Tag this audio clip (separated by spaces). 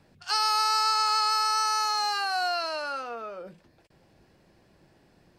Prova 666moviescreams UPF